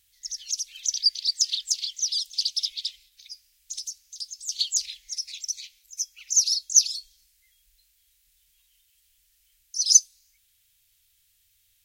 Västäräkki, laulu, kevät / A white wagtail singing, twittering in the spring on a rock
Västäräkki laulaa, visertää kivellä.
Paikka/Place: Suomi / Finland / Lohja, Retlahti
Aika/Date: 26.04.2000
Birdsong, Birds, Twitter, Bird, Yleisradio, Nature, Linnunlaulu, Soundfx, Lintu, Field-Recording, Finnish-Broadcasting-Company, Yle, Viserrys, Suomi, Spring, Wagtail, Linnut, Tehosteet, Luonto, Finland